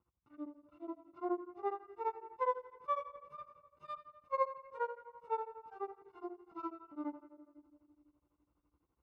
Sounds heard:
wind instrument and woodwind instrument, musical instrument, music